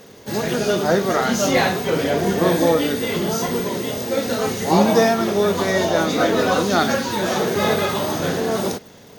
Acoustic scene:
crowded indoor